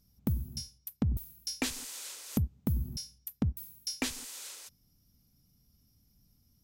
drum-along 100
quirky idm Drum loop created by me, Number at end indicates tempo